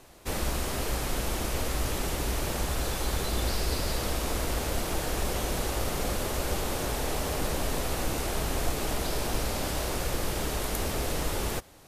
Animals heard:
Spotted Towhee, Yellow-rumped Warbler